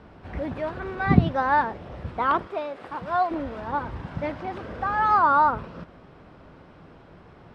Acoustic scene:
residential area